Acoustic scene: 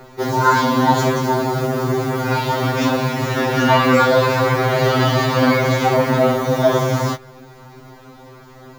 park